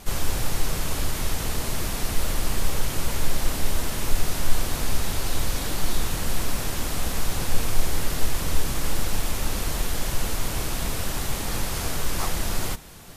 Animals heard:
Ovenbird